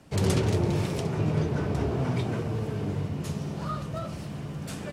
London Underground- Baker Street to Piccadilly Circus
Late-night journey on the tube between Baker Street and Piccadilly Circus tube stations. Train arriving and departing, door sounds and beeps, in-train announcements. Recorded 18th Feb 2015 with 4th-gen iPod touch. Edited with Audacity.
ambiance, ambience, arrive, bakerloo, beeps, close, depart, doors, field-recording, london, london-underground, open, oxford-circus, people, piccadilly-circus, regents-park, talk, tube, tube-station, underground